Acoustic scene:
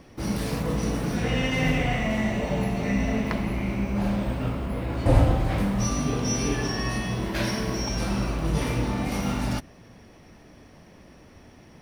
cafe